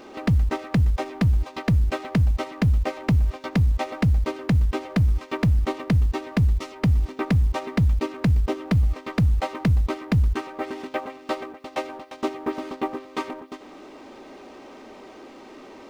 Sinthy stuff
A sound I constructed while fooling around the Predator synth inside of FL Studio.
ENJOY!
If you do decide to use this in any of your productions, don't forget where you got it from.
Thanks in advance.
fl, guitar, house, like, predator, sample, studio, Synth, trance